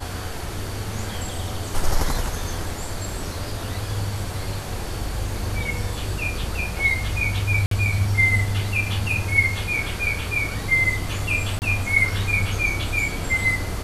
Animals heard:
Yellow-backed Oriole